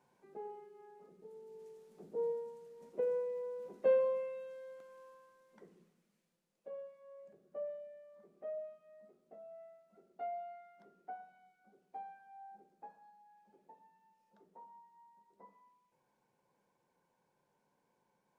Piano sounds - individual keys as named
Instrument, Pitch